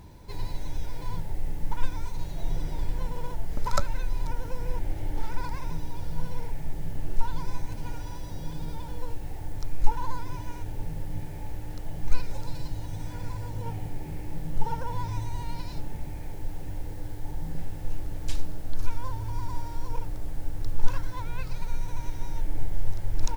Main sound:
mosquito